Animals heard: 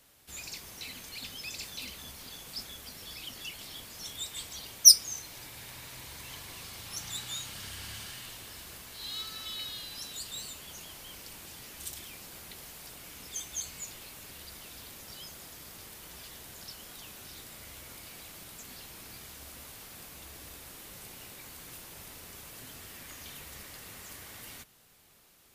Red-headed Weaver